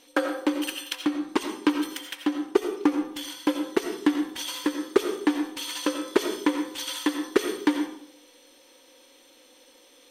Rpeople Percussion3
Hand Percussion 3
drums, hand-percussion, rhythms